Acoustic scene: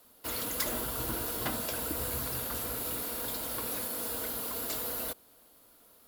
kitchen